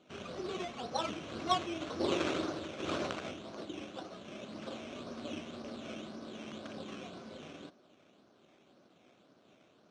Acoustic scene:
bus